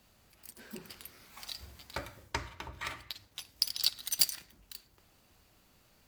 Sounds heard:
keychain, wardrobe drawer open close